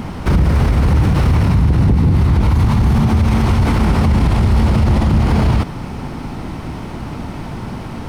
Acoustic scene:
street